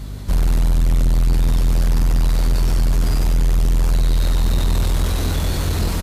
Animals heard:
Winter Wren